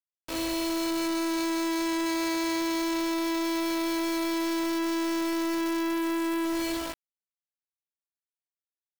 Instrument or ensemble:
violin